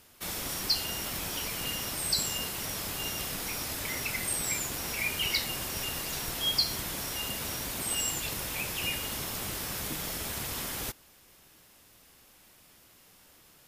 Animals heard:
Common Bulbul, White-browed Robin-Chat